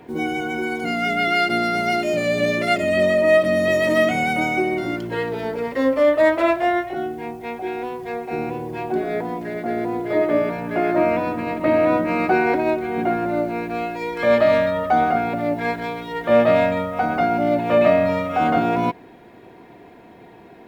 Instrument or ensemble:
accompanied violin